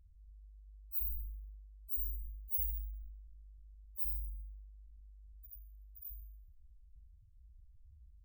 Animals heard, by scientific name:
Phaneroptera nana